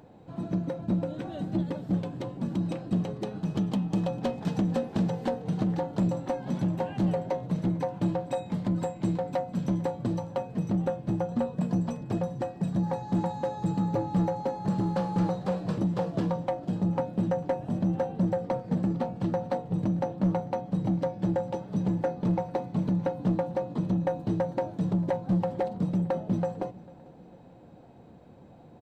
jamaa el fna 2015
This recording is the music performed by street musicians on the Jamaa el Fna square in Marrakesh, 2015
people, H2, field-recording, Zoom, street-musicians, Marrakesh